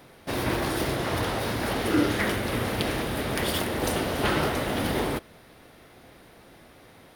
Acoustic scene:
subway station